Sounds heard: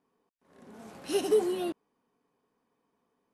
laughter, human voice